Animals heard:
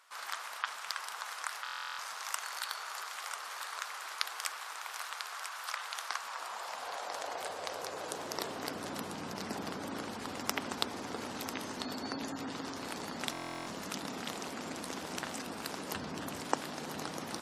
Black-throated Green Warbler